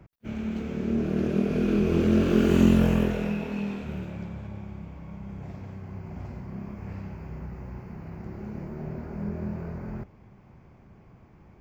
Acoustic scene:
street